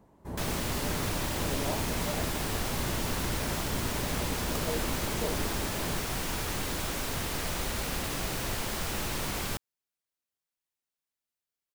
atmos boat
atmos and some conversations on a small boat trip in Antalya Turkey
atmos, boat, radio